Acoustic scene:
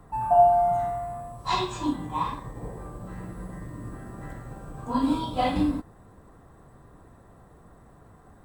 elevator